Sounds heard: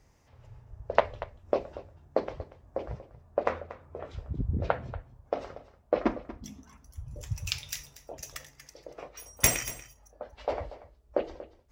footsteps, keychain